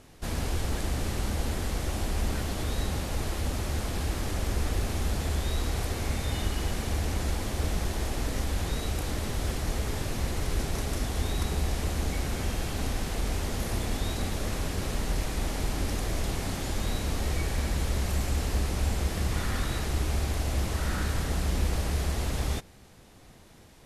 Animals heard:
Eastern Wood-Pewee, Red-bellied Woodpecker, Wood Thrush